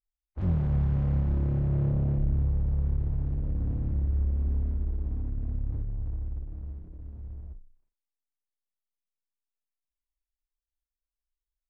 Cherno Alpha Final
rim, Jaeger, Alpha, Cherno, pacific, distortion, Horn